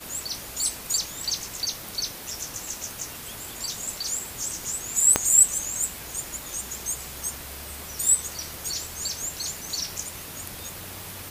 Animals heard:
Gray-backed Camaroptera, Red-cheeked Cordonbleu, Tawny-flanked Prinia